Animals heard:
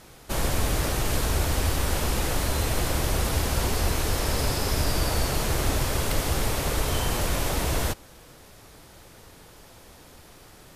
Orange-crowned Warbler